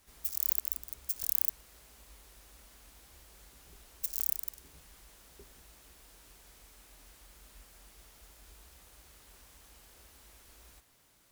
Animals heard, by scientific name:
Omocestus petraeus